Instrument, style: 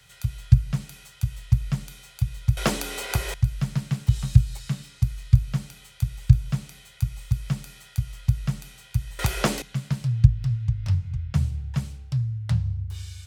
drum kit, jazz